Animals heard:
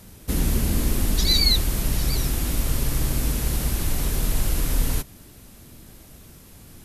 Hawaii Amakihi